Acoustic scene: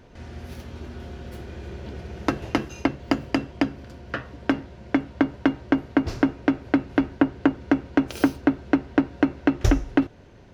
kitchen